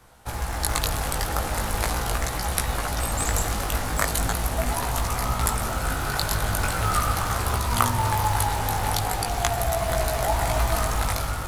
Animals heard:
Black-capped Chickadee